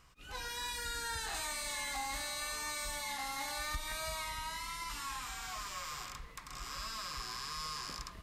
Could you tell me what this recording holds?
A horroble door creak in a large corridor.